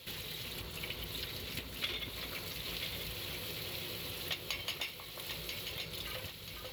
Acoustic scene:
kitchen